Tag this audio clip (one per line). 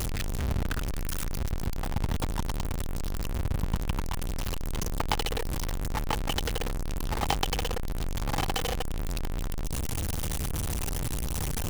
shiver
unpleasant
teeth
grinding